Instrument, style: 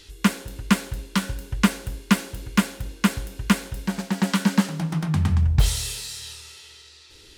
drum kit, punk